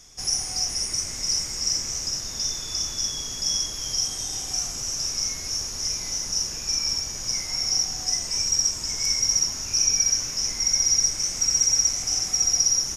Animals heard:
Amazonian Grosbeak, Fasciated Antshrike, Hauxwell's Thrush, Plumbeous Antbird, Thrush-like Wren, unidentified bird